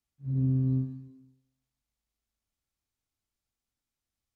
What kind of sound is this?
tuba note-12
ambience, ambiance, terrifying